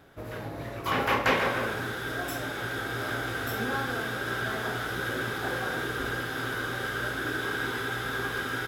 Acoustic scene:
cafe